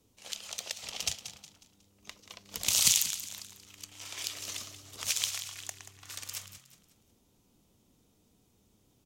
paper crumble
paper being crumbled
OWI, crumble, paper